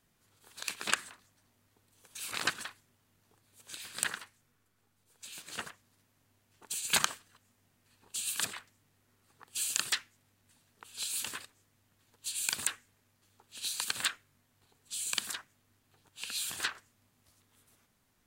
Flipping through a book
Book flipping. Reading a book.
book, paper, library, reading, booklet, words, page, pages, Flipping, papers